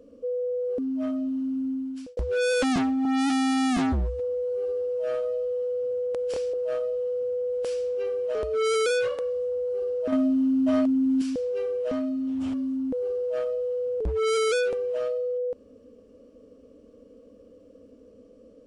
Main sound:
piano